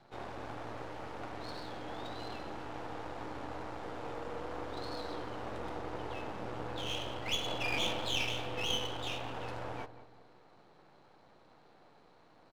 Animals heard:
Eastern Wood-Pewee, Scarlet Tanager